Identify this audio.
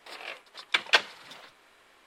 Old door close
A realistic, old closing door sound, for example RPG, FPS games.